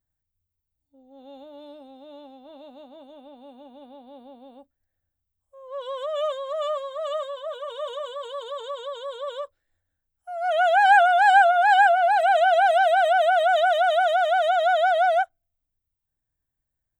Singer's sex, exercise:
female, long tones